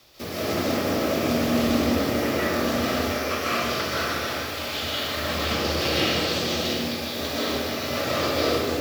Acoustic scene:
restroom